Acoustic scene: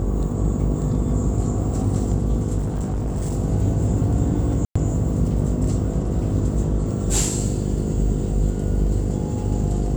bus